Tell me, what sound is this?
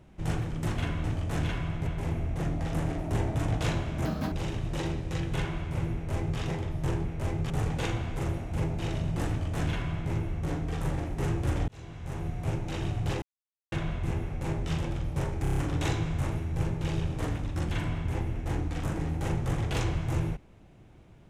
Monk in the wind - Drums Ethno Choir Monk Voice Drone World Hum Action Dark Cinematic Music Surround
120bpm, Action, Ambient, Atmosphere, Chant, Chants, Choir, Cinematic, Dark, Drone, Drum, Drums, Ethno, Film, Hum, Monk, Movie, Music, Soldiers, Surround, Thriller, Travel, Voice, War, Warriors, World